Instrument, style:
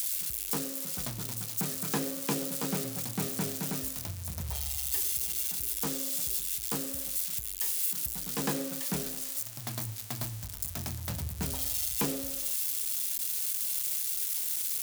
drum kit, rock